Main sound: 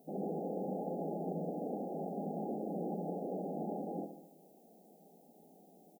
horn honk